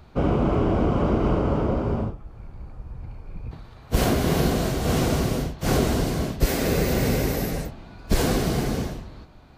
Sound of Hot Air Ballon gas torch